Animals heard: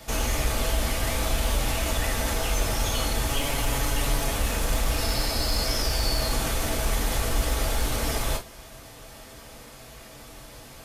Black-headed Grosbeak, Hermit Warbler, Orange-crowned Warbler